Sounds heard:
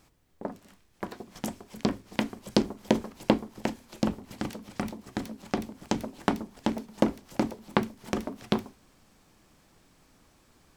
run